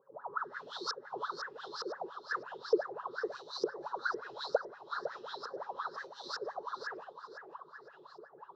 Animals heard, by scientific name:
Neotibicen robinsonianus